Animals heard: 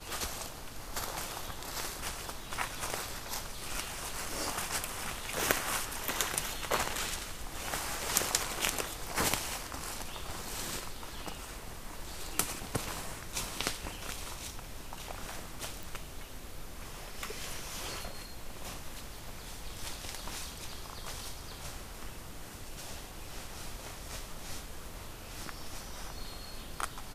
Black-throated Green Warbler, Ovenbird, Red-eyed Vireo